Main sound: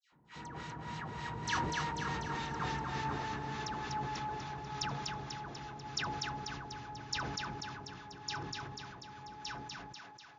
valve